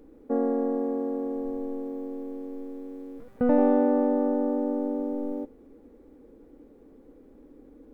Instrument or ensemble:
electric guitar